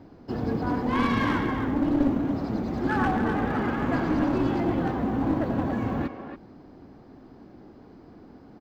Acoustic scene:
park